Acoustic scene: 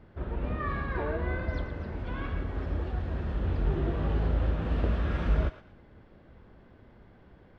residential area